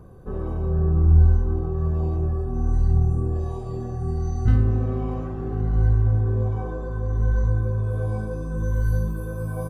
relaxation music #39
Relaxation Music for multiple purposes created by using a synthesizer and recorded with Magix studio.
meditation, relaxation, meditative, relaxing